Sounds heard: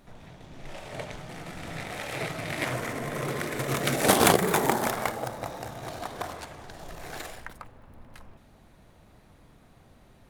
skateboard, vehicle